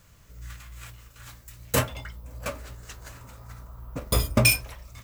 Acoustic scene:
kitchen